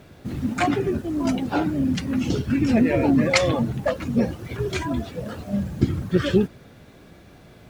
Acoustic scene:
residential area